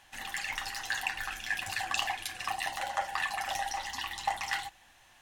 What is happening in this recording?
water gurgling in the bath overflow hole full circle
Water gurgling bath overflow hole. At first time water level is over overflow hole, then gurgling appear and when water level down - gurgling disappear.
gurgling, overflow-hole